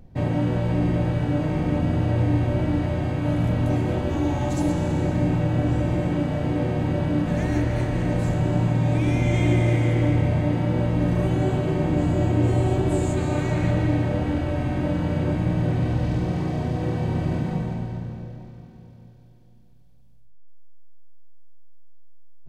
ambience horrible nightmare